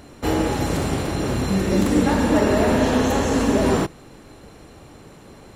A field recording of Paris gare de l'est ("eastern-network station") on an afternoon. People passing-by, wandering around, heading for their train or exitin the station. A few departure/ arrival/ delay annoucements.
France, gare-de-l-est, hall, Paris, train-station